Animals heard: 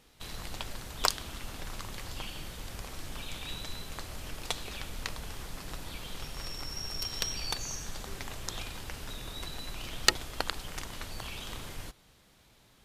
Black-throated Green Warbler, Eastern Wood pewee, Red-eyed Vireo